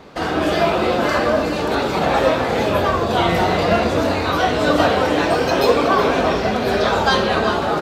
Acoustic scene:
crowded indoor